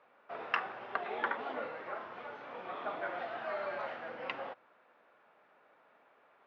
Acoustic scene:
restaurant